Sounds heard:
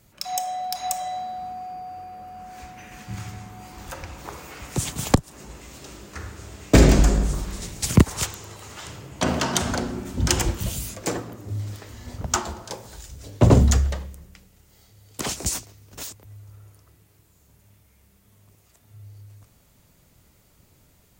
bell ringing, door open close